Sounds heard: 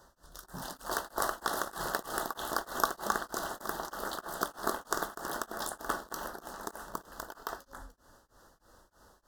applause, human group actions